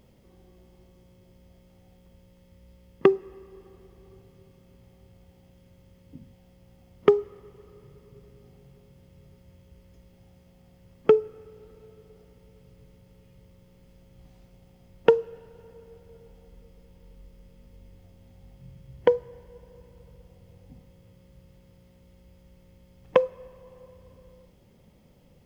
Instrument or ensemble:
electric guitar